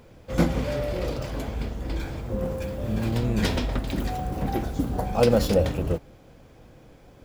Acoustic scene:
restaurant